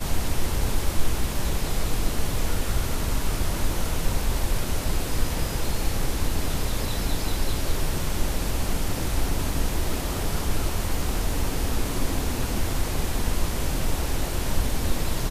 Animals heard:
Black-throated Green Warbler, Yellow-rumped Warbler